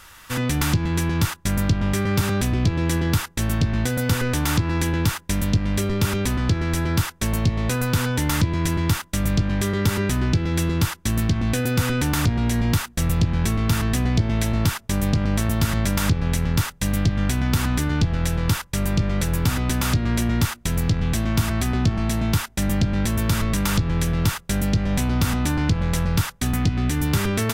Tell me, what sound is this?
ElectroHouse Cheesy
Electrohouse track. Bit cheesy.
cheesy, bassline, electro-house, electro, bass, electrohouse, house, loop, electronic, synthline, beat, synth, drums